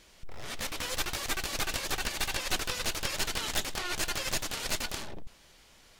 fpphone-rollclose
Toy pull-along phone moving along the floor, with the microphone attached, making a strange mechanical squawking noise.